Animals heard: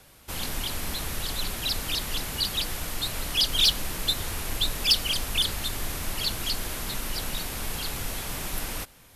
House Finch